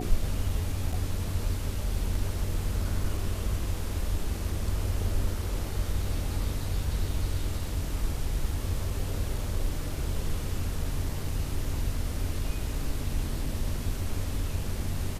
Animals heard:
Ovenbird